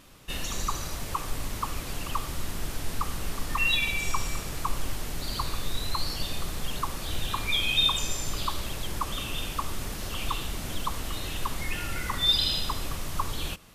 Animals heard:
Eastern Wood pewee, Red-eyed Vireo, Unknown Mammal, Wood Thrush